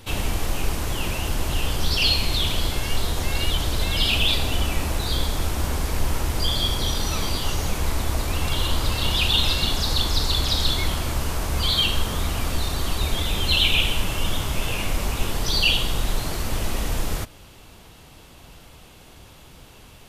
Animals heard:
Black-throated Green Warbler, Eastern Wood pewee, Ovenbird, Red-breasted Nuthatch, Red-eyed Vireo, Scarlet Tanager, Veery